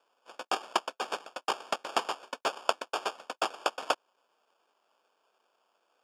track12 nokick
part of kicks set